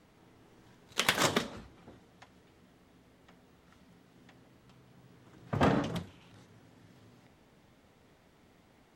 open and closing of a fridge door.
door, fridge, refridgerator